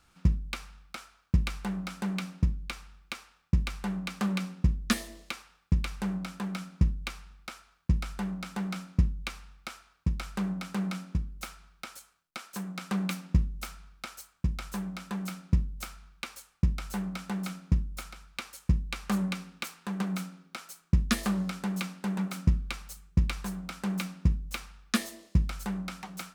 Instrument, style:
drum kit, afrocuban